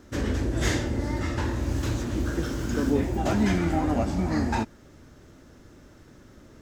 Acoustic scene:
restaurant